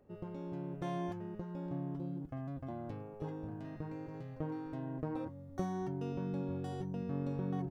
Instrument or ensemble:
acoustic guitar